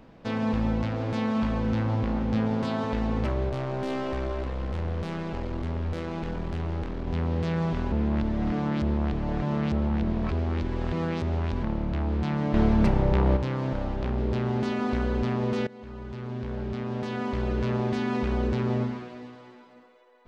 electro synth loop
loop, acid, synth, house